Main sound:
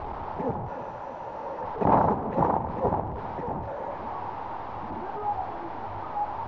cough